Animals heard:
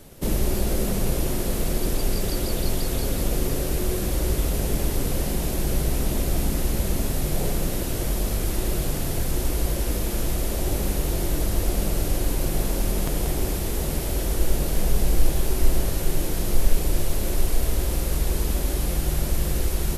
Hawaii Amakihi